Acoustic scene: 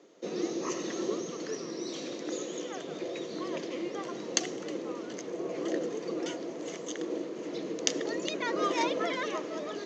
park